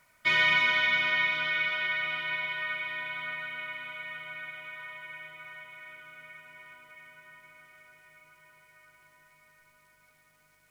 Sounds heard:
musical instrument, music